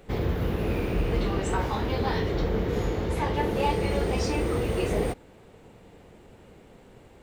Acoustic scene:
subway